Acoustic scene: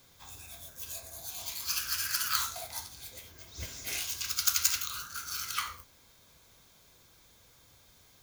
restroom